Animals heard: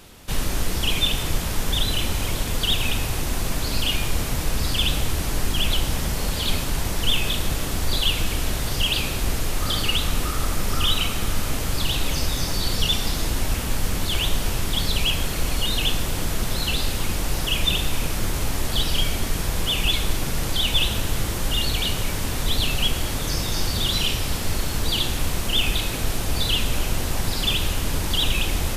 American Crow, Black-throated Green Warbler, Indigo Bunting, Red-eyed Vireo